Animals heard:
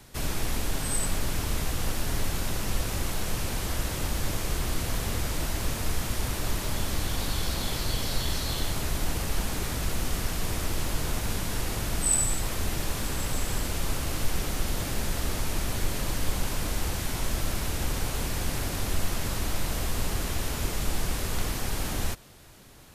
Golden-crowned Kinglet, Ovenbird